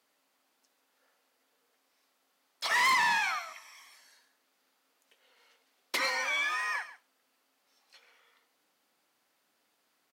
Whiny cough 2
cough, 2, Whiny